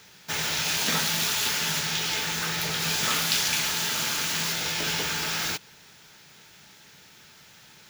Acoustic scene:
restroom